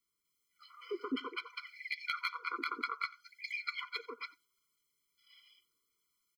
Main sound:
laughter